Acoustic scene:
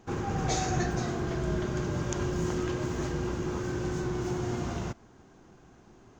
subway